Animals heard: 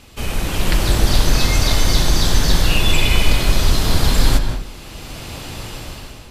Ovenbird, Rose-breasted Grosbeak, Wood Thrush